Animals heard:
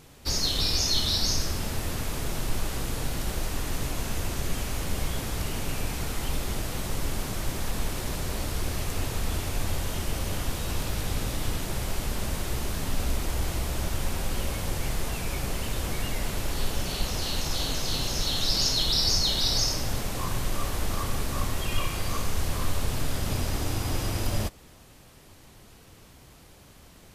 American Robin, Common Raven, Common Yellowthroat, Dark-eyed Junco, Ovenbird, Wood Thrush